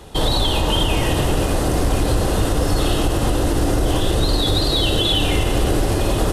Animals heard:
Red-eyed Vireo, Veery